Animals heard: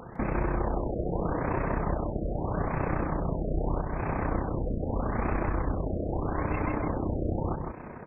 Rufous-capped Warbler